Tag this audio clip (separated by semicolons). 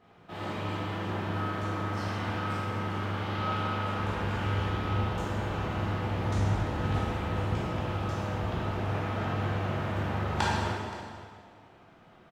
people; ambience; tennis